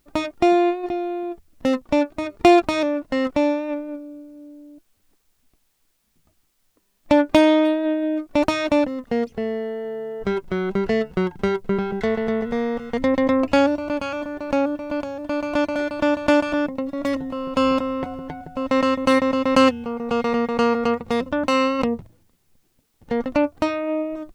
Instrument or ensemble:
acoustic guitar